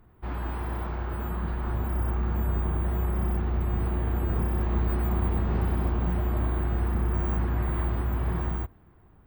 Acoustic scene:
bus